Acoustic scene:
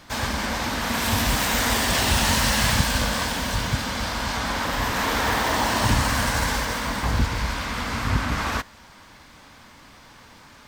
street